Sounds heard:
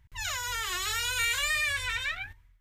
squeak